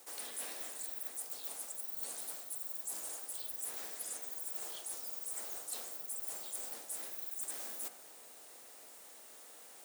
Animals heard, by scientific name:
Tessellana orina